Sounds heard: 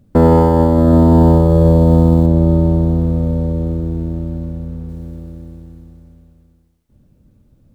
acoustic guitar, guitar, plucked string instrument, musical instrument, music